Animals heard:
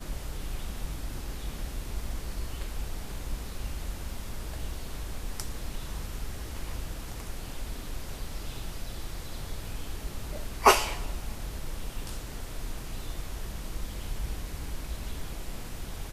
Ovenbird, Red-eyed Vireo